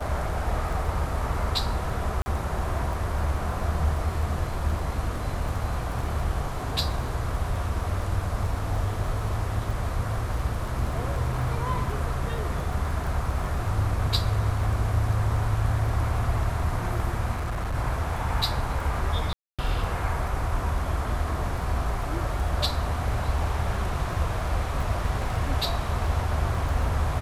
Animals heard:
Red-winged Blackbird